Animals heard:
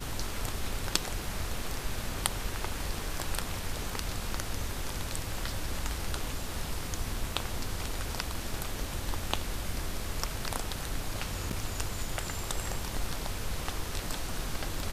Golden-crowned Kinglet